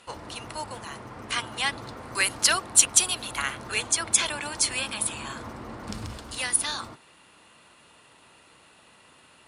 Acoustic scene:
car